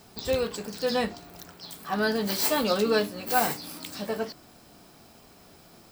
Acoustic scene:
restaurant